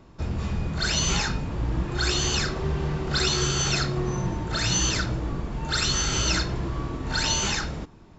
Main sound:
slide rail